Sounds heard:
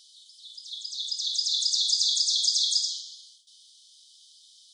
chirp and tweet, bird vocalization and bird call and bird song, bird, wild animals, animal